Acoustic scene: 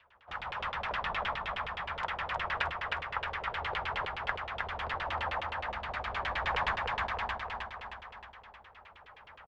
residential area